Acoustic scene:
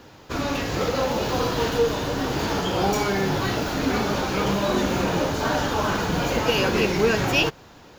crowded indoor